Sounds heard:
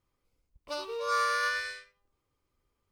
harmonica, musical instrument, music